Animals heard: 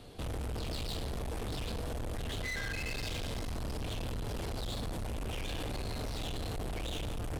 Eastern Wood-Pewee, Red-eyed Vireo, Wood Thrush